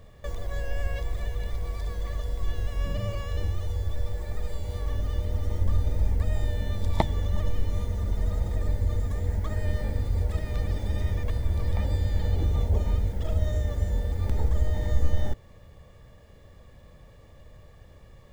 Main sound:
mosquito